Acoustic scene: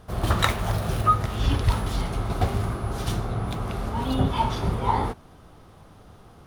elevator